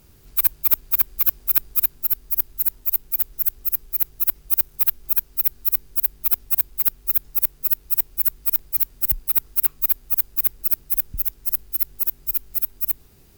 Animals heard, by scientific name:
Platycleis intermedia